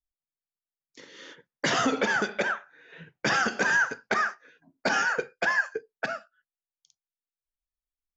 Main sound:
cough